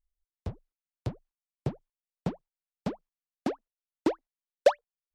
Synth Bubbles
Synthesized bubble sounds of ascending pitch, dry and rhythmically placed for easy chopping. Synth1 VST and compression / EQ used.
pop, bubbles